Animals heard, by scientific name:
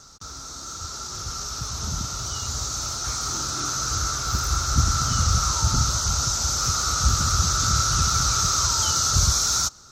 Magicicada septendecim